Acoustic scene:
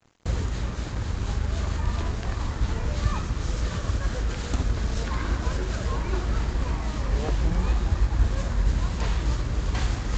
residential area